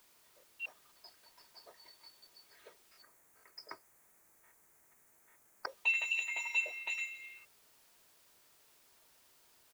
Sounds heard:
bell ringing, keyboard typing